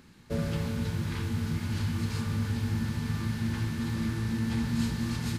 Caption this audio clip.
tire percussion
Some files were normalized and some have bass frequencies rolled off due to abnormal wind noise.
field-recording, percussion, stereo, tire